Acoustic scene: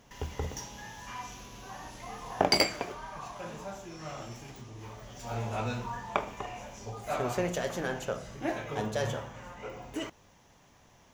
restaurant